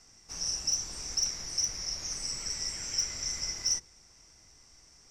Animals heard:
Black-faced Antthrush, Buff-breasted Wren, Cinnamon-throated Woodcreeper